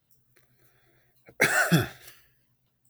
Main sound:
sneeze